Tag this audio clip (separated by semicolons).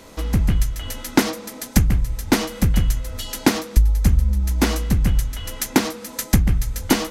dance; funk